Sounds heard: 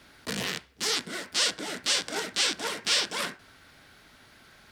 zipper (clothing), sawing, domestic sounds and home sounds, tools